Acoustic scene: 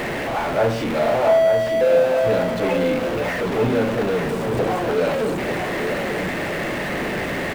elevator